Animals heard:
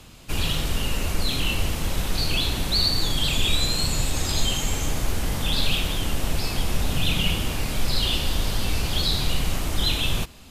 Black-and-white Warbler, Eastern Wood pewee, Ovenbird, Red-eyed Vireo